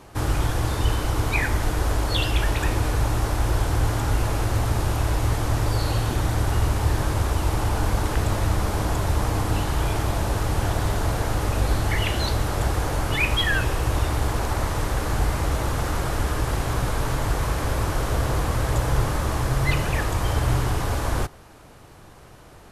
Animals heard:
Gray Catbird